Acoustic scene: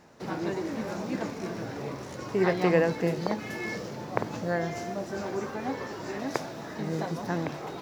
crowded indoor